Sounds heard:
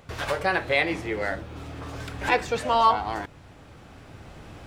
conversation, speech, human voice